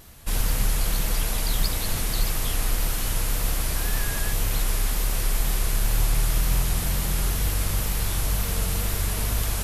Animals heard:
Eurasian Skylark, Hawaii Amakihi